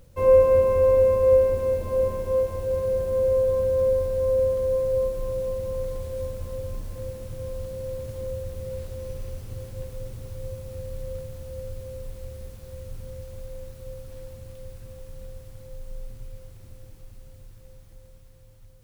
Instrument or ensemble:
grand piano